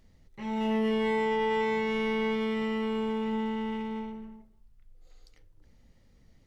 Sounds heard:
bowed string instrument, musical instrument, music